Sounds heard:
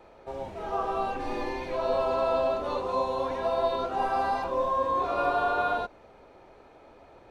singing, human voice